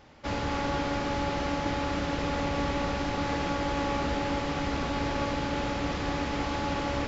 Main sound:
fan